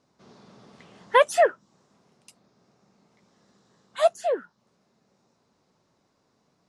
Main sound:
sneeze